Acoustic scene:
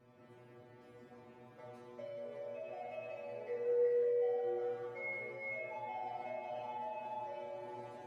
subway station